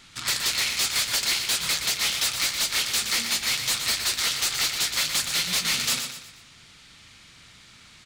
YVONNE maraca
The sound of a vitamin bottle used as a maraca.
bottle, maraca, percussion, shake